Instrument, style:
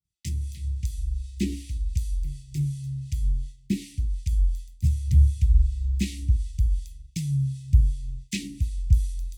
drum kit, soul